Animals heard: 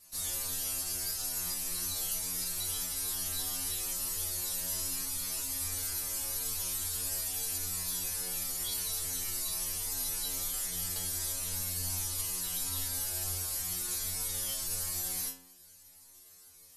Eurasian Skylark